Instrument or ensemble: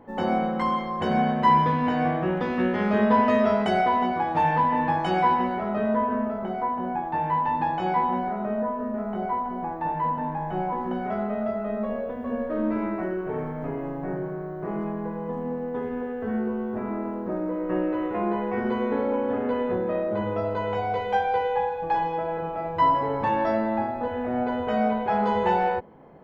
solo piano